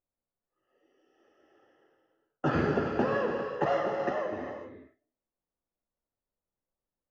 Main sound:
cough